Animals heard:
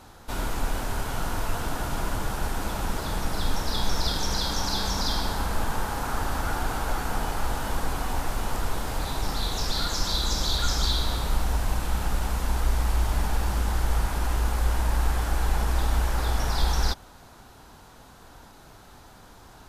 Ovenbird